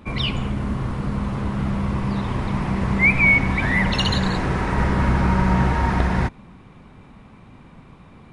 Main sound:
bird chirp